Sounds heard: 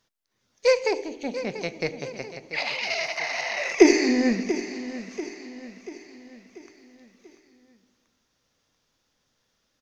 laughter, human voice